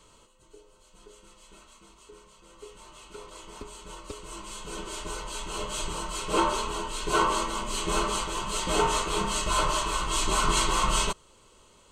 contact mic on satellite dish04
Contact mic on a satellite dish in my backyard. Rubbing the dish and then plucking the edge with my finger.